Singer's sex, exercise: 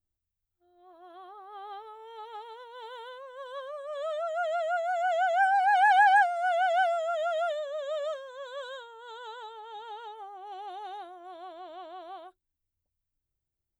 female, scales